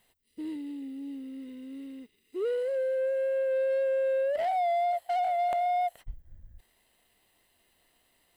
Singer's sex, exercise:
female, long tones